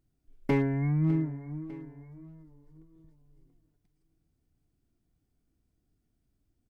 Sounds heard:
guitar, plucked string instrument, musical instrument, music